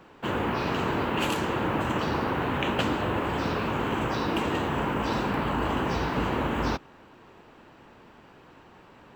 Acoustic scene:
residential area